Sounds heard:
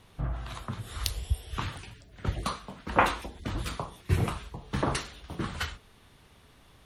footsteps, wardrobe drawer open close